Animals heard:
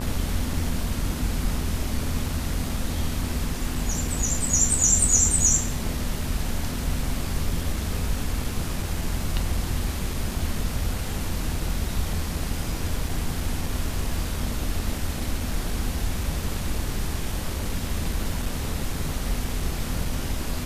Black-and-white Warbler